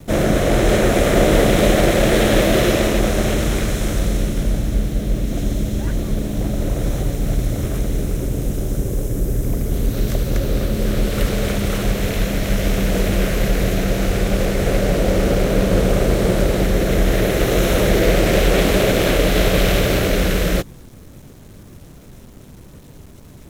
Waves sound
waves, coast, ocean, wave, sea, shore, seaside, beach